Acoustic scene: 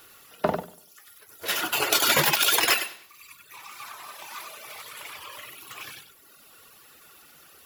kitchen